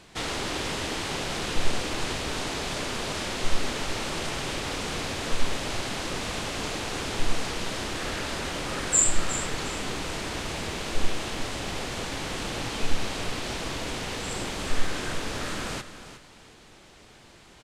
Forest Aspen Dawn Wind Ligh
recorded early summer morning in Whiteshell Provincial Park in Manitoba Canada. I would appreciate feedback in regards to quality as I intend on recording and adding more sounds this pack soon.
ambience, forest, light, wind